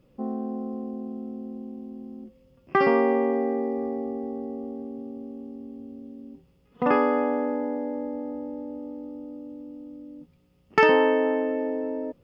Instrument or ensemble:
electric guitar